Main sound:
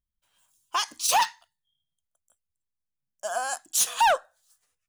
sneeze